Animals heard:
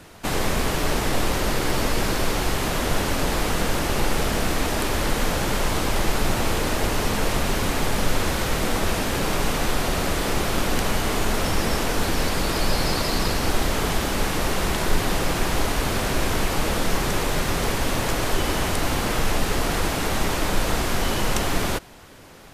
Blue Jay, Brown Creeper, Yellow-rumped Warbler